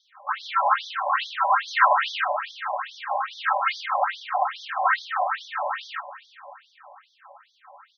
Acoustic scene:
cafe